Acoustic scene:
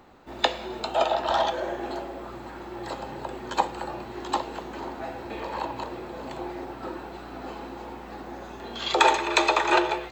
cafe